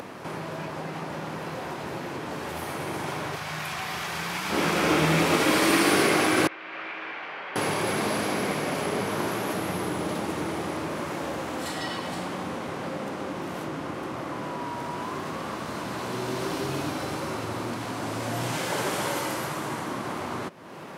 Traffic Queen and Dufferin
recorded on a Sony PCM D50
xy pattern